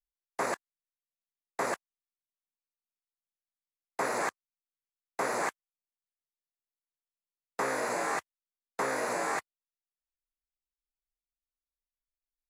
This is meant to be radio. And no, the channels aren’t real. I made the sounds between skips too.
90s, noise, radio, static, TV, vintage